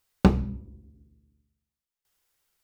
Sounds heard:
bowed string instrument, musical instrument, music